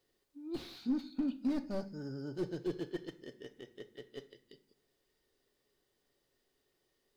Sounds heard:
laughter, human voice